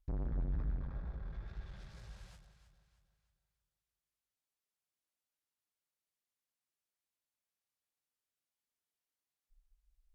Kick Of God Bed 012
drum, god, home, kick, kit, pack, record, trash